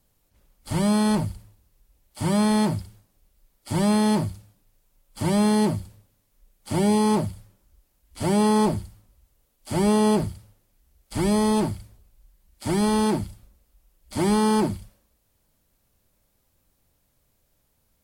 FX LuMu cellphone vibrating buzzing Huawei Y6 desk 500ms B
Cellphone / mobile phone vibrating on wooden desk
Model: Huawei Y6
Recorded in studio with Sennheiser MKH416 through Sound Devices 722
Check out the whole pack for different vibration lengths!